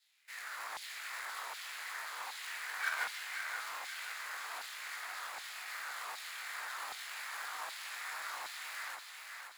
Song from a Yellow-vented Bulbul. Lots of noise from a waterfall, and some echo. Recorded with an Edirol R-09HR.